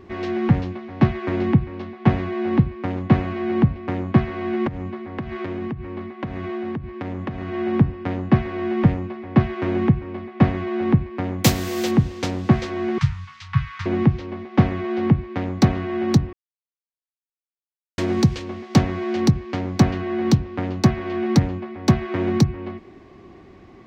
vox and bells . Electronic loop.
Synths:Ableton live,Silenth1,Kontakt,reason.
garbage, rhythmic, cleaner, house, Electronic, quantized, track, bells, music, groovy, original, loop, vox